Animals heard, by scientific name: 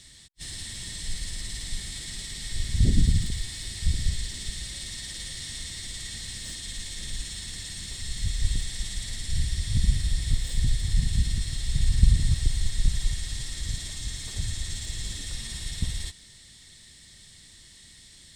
Psaltoda harrisii